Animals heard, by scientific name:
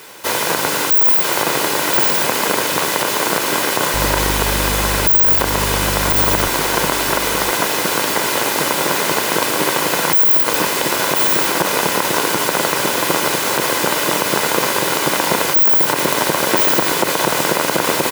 Isophya modestior